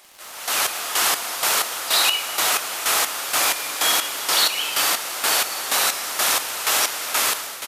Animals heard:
Black-throated Green Warbler, Hermit Thrush, Red-eyed Vireo